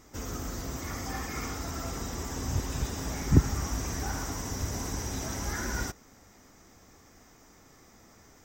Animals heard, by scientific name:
Graptopsaltria nigrofuscata